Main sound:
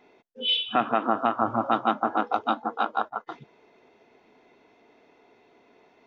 laughter